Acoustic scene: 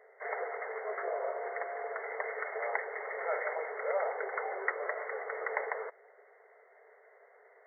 crowded indoor